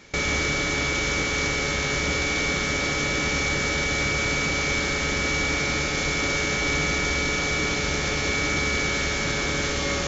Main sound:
pump